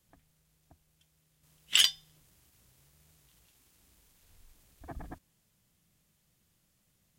Crappy Replica of a Civil War Union cavalry sword. All of these are rough around the edges, but the meat of the sound is clear, and should be easy enough to work with.